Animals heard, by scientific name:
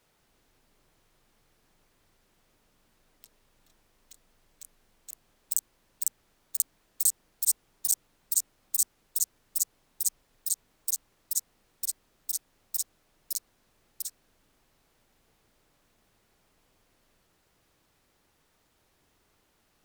Thyreonotus corsicus